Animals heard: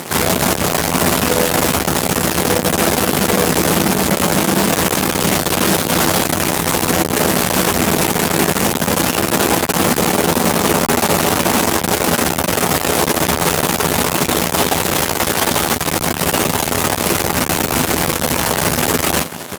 Blue-headed Vireo, Mourning Dove, Ovenbird